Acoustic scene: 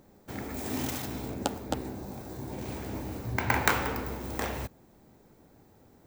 elevator